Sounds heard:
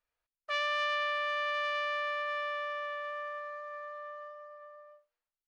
trumpet, brass instrument, musical instrument, music